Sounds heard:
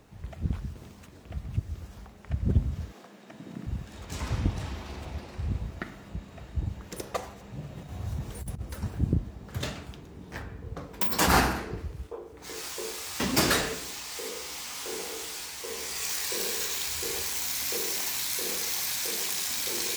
door open close, footsteps, running water